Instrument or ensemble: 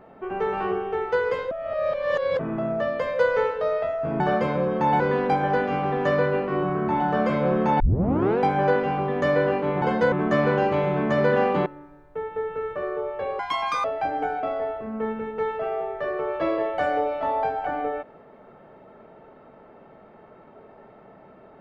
solo piano